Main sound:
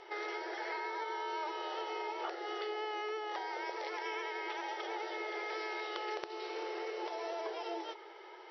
mosquito